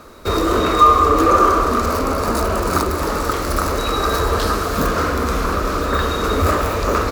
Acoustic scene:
subway station